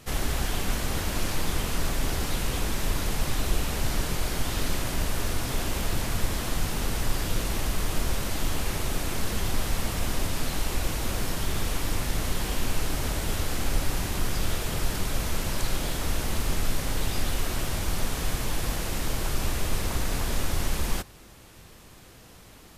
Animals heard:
Red-eyed Vireo